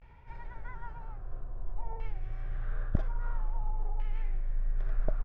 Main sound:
mosquito